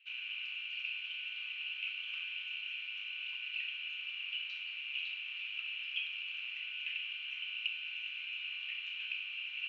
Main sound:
pump